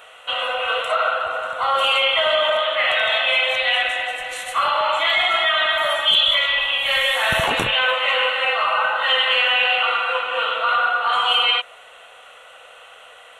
buying train ticket260610
26.06.2010: about 22.00. I am buying the train ticket to Strzalkowo village where I am going to conduct ethnographic-journalist research about cultural activity. The sound of printing the ticket, paying for the ticket, the announcements. In the background general typical ambience of the main hall of the central station in the city of Poznan.
more on:
ambience, announcement, buying-ticket, cash, echo, field-recording, hall, paying, people, poland, poznan, printer, ticket-office, train-station